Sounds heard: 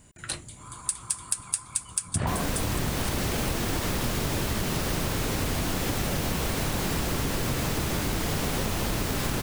fire